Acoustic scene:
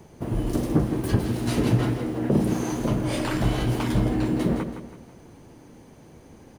cafe